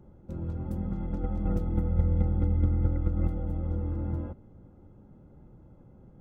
Ambient Drone 21.07.2018
Level sound, drone, ambient. Used: Strings, Drums, Synth.
ambiance, ambient, anxious, background, background-sound, creepy, disgust, disgusting, drone, dying, evolving, experimental, fear, Gothic, haunted, horror, level, light, loading, location, nature, pad, scary, sinister, soundscape, stalker